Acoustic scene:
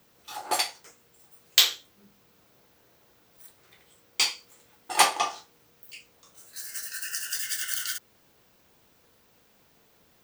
restroom